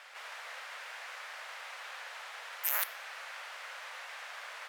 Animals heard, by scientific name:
Isophya tosevski